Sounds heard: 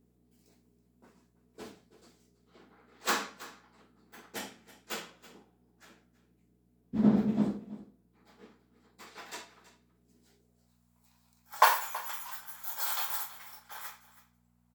door open close, keychain